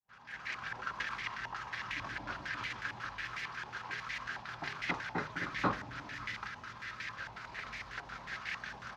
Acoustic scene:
kitchen